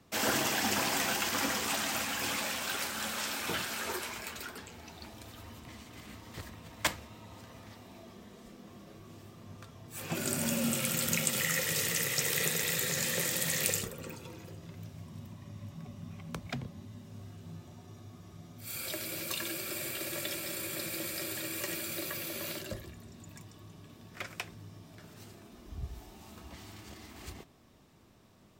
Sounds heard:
running water, toilet flushing